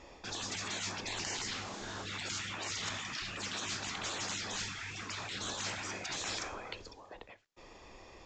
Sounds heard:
whispering, human voice